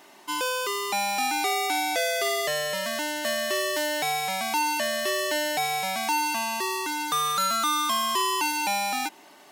La Cucaracha Digital II Chime song 2.
cream, chime, Ice